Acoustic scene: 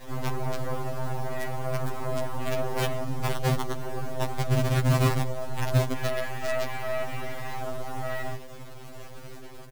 residential area